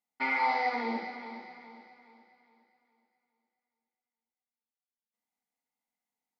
Baby dinosaur cry.
Several filters from Guitar Rig Pro and Samplitude 17 applied to a cat cry registered with my Audio Technica ATM33a.
growl, monster, baby, dinosaur